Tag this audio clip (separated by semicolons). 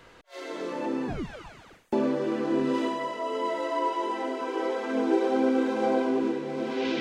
fx; pad; synth